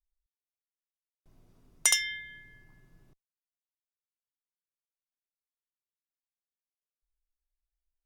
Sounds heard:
chink and clink, glass